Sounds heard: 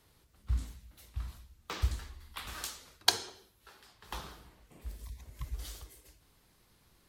footsteps, light switch